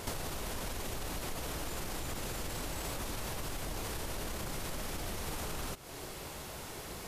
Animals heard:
Golden-crowned Kinglet